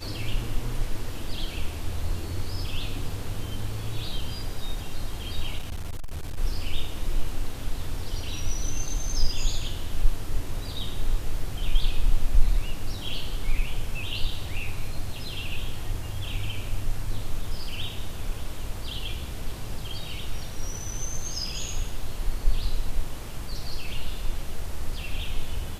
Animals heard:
Black-throated Green Warbler, Hermit Thrush, Ovenbird, Red-eyed Vireo, Scarlet Tanager